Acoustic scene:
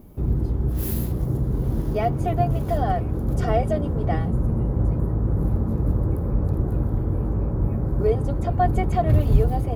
car